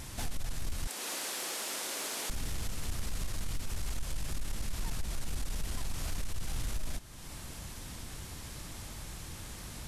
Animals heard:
Hawaiian Petrel